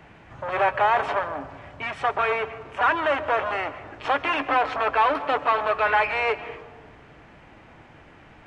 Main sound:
speech